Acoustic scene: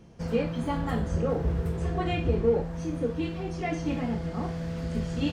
bus